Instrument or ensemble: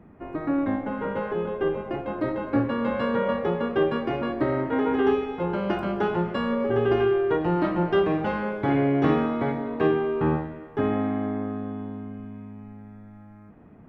solo piano